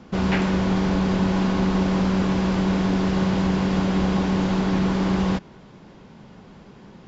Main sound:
pump